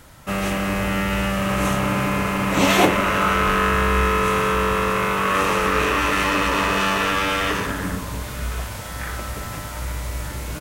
Raw audio file (as recorded on set) of a vibrator (sex toy) buzzing and vibrating. Long, deep buzz.